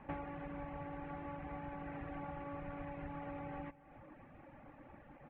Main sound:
fan